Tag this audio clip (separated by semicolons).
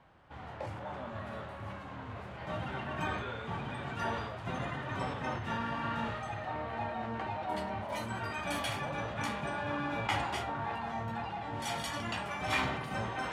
crowd; music; families; outside; organ